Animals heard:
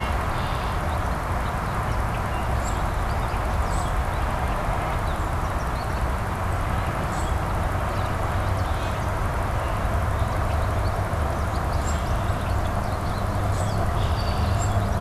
American Goldfinch, Common Grackle, Red-winged Blackbird